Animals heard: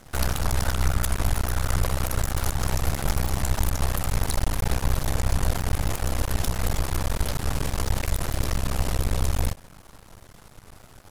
American Crow